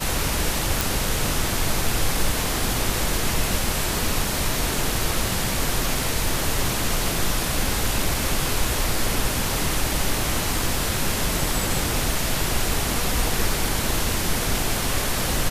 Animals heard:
Golden-crowned Kinglet